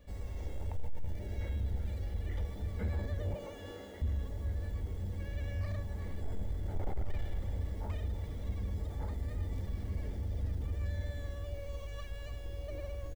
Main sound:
mosquito